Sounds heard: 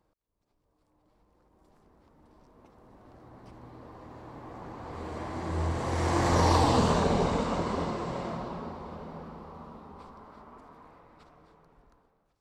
car passing by, motor vehicle (road), vehicle, car